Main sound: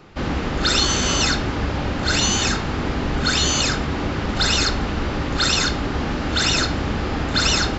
slide rail